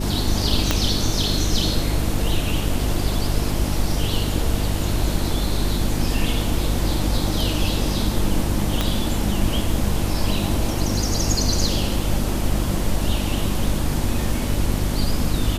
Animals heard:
Black-throated Blue Warbler, Chestnut-sided Warbler, Eastern Wood pewee, Ovenbird, Red-eyed Vireo, Wood Thrush